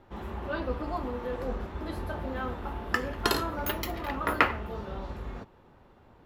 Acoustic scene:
restaurant